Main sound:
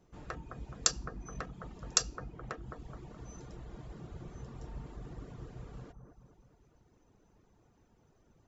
valve